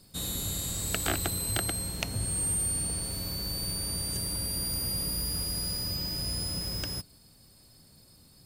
Canon DOS D30 (3x with flash)
A Canon DOS D30. This is a nice digital camera.
Auto focus sounds two beeps and SLR shutter click. Three shots with flash on. I'm pretty sure this camera is making these sounds naturally (mechanically) and the shutter click is not synthesized.
This is a similar sound to "Canon DOS D30 (single)" but with the high pitched flash. Notice how the flash sound stops when the auto focus servo engages.
AKG condenser microphone M-Audio Delta AP